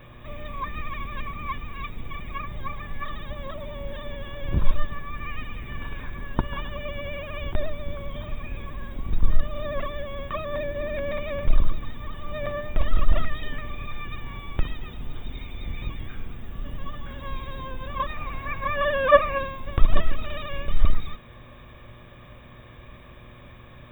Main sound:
mosquito